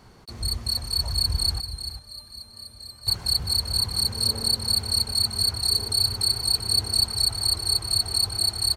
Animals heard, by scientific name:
Gryllus campestris